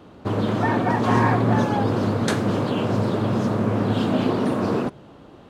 AMB S EAST LA MORNING 6
My wife and I just recently moved to East Los Angeles, and the sounds are new and wonderful. Lots of chickens, no more automatic sprinklers, and lots of early riser heading off to work. This is a stereo recording of the early morning in our new neighborhood.
Recorded with: Sound Devices 702T, Beyerdynamic MC 930 mics